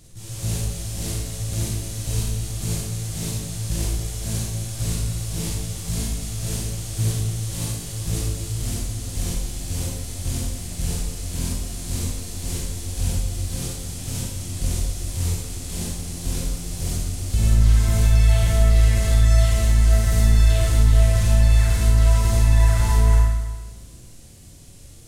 forgot what i named this track
This is a track I made to be used as opening credits, closing credits, or background music.